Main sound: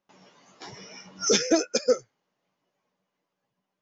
cough